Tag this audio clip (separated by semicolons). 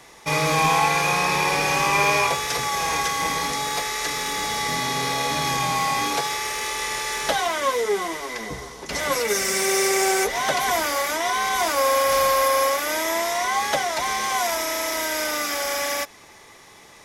dry; hydraulic; forklift; close; lav; maneuvering